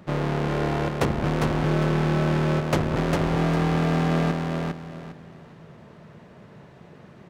These are a series of Distorted kicks. Starting from C3 going up to A4 I hope you find these useful :D IF you make something out of these submit a link so I could hear it :D
Distort, Distorted, Distortion, Drum, Hardcore, Hardkick, Hardstyle, Jumpy, Kick, Tuned